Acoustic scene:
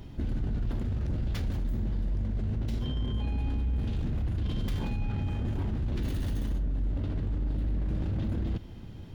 bus